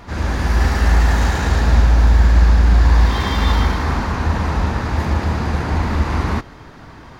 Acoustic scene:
residential area